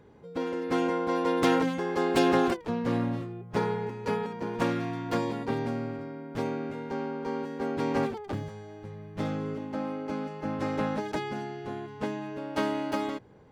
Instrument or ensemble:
acoustic guitar